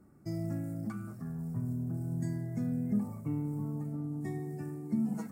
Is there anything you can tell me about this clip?
A E D E chord progression in 6 8 time
Musical instrument: YAMAHA CG-101 classical guitar
Recorder: Nexus 5 mobile phone
Software: Built-in video camera
Date: 20150505
6-8-time, A-E-D-E, chord-progression